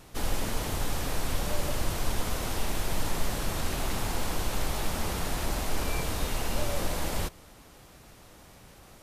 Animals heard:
Hermit Thrush